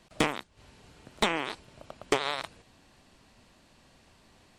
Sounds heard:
fart